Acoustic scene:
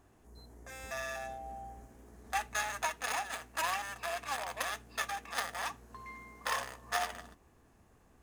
kitchen